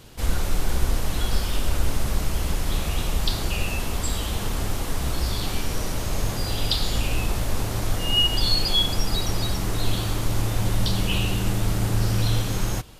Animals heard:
Black-throated Green Warbler, Hermit Thrush, Red-eyed Vireo, Scarlet Tanager